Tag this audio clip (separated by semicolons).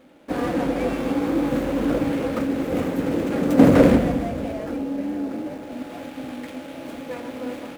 field-recording; noisy; hungary; budapest; metro; loud; recording